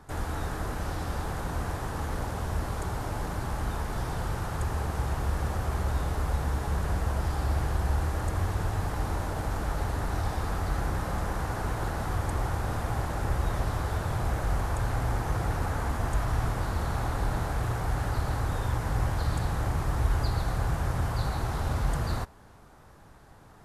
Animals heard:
American Goldfinch